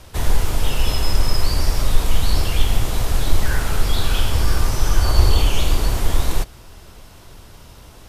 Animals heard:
American Crow, Black-throated Green Warbler, Red-eyed Vireo